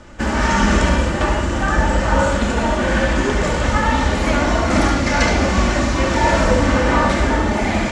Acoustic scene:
crowded indoor